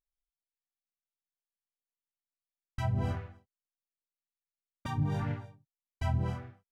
TechDub Stabs
tight-as lovely stabs that sound rad and forboding